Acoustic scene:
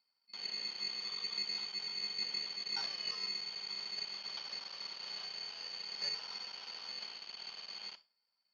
car